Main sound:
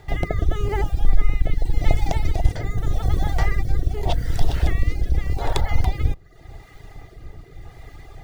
mosquito